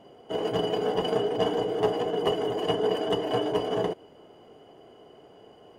Glass - Spinning 01
A glass spinning until it stops - wooden surface - interior recording - Mono.
Recorded in 2001
Tascam DAT DA-P1 recorder + Senheiser MKH40 Microphone.